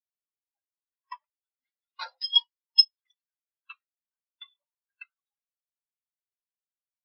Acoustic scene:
kitchen